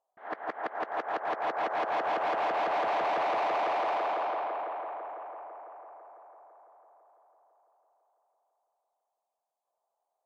Adaption of my "backwards swoosh" sound effect, fed through a delay VST with the feedback quickly increased to a very high level and then dropped down. Reminded me of a suitable effect for a warphole or something like that, hence the name. Yet another attempt at making an "Astroboy" style effect.
backwards, swoosh, echo, feedback, delay, space, science-fiction, sci-fi